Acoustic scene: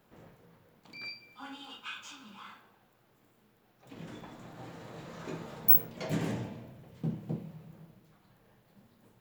elevator